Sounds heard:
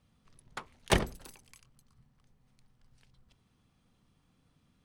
car, motor vehicle (road), vehicle